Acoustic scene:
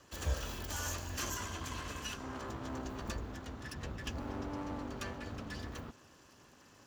car